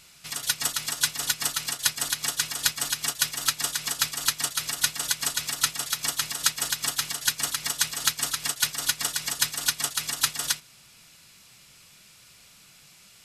A typewriter rhythm with a strange drone in it, slightly different from other file.